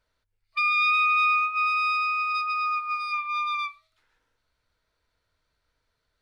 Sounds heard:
wind instrument and woodwind instrument, musical instrument, music